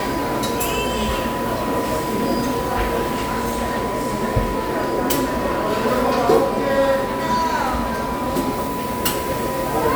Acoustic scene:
restaurant